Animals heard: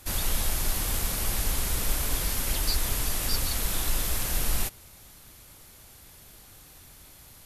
Hawaii Amakihi